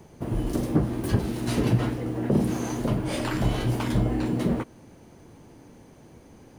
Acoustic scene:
cafe